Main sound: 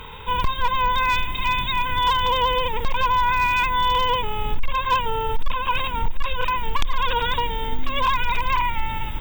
mosquito